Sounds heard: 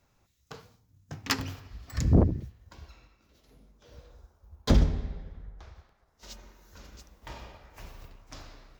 door open close, footsteps